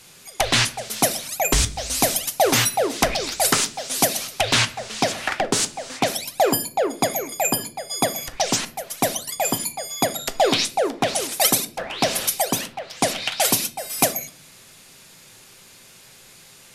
VCV Rack patch
bass, beat, dance, digital, drum, electronic, loop, modular, synth, synthesizer